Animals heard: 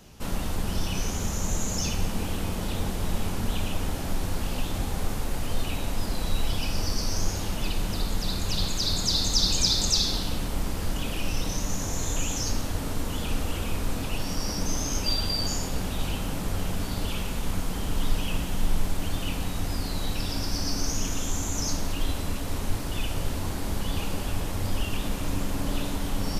Black-throated Blue Warbler, Black-throated Green Warbler, Northern Parula, Ovenbird, Red-eyed Vireo